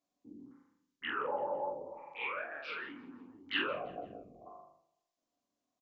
zarkovox lo
More words in a synthetic alien language? Vocal formants applied to low frequency FM synthesis, some reverb and spectral sweeping.
formant, horror, sci-fi, sound-effect, alien, synth